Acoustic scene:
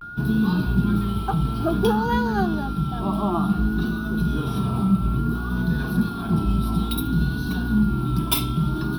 restaurant